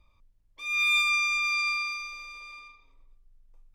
Violin - D6 - bad-dynamics
Part of the Good-sounds dataset of monophonic instrumental sounds.
instrument::violin
note::D
octave::6
midi note::74
good-sounds-id::3745
Intentionally played as an example of bad-dynamics
D6, good-sounds, multisample, neumann-U87, single-note, violin